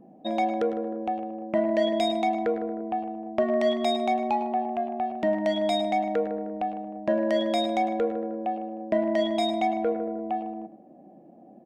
henri le duc
Peaceful and a bit stressful 4bar loop inspired by Lena Raine productions for Celeste. Only synths, no samples.
130bpm, electronic, loop, 4bar, synth, music